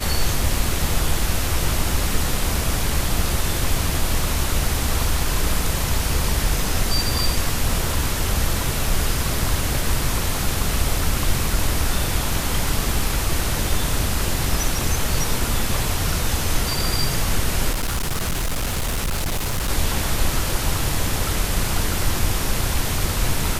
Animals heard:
Black-throated Green Warbler, Blue Jay, Brown Creeper